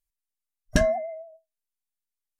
Small flask stuck in a mug which i dropped on the floor.
interesting sound which i then recorded three times slightly different microphone settings.
Used Swissonic Digital Recorder with stereo mics.